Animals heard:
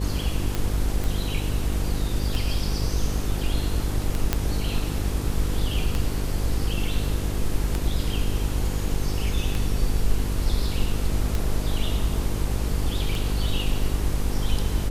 Black-throated Blue Warbler, Brown Creeper, Red-eyed Vireo